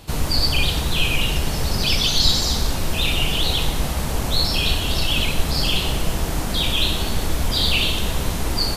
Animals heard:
Chimney Swift, Red-eyed Vireo